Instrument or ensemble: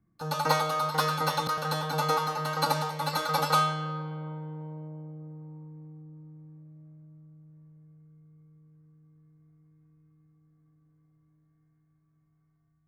dan tranh